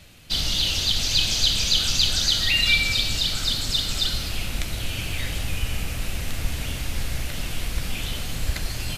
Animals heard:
American Crow, Black-throated Blue Warbler, Ovenbird, Red-eyed Vireo, Ruffed Grouse, Wood Thrush